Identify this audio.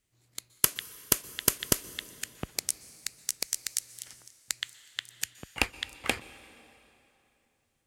Abstract Percussion Loop made from field recorded found sounds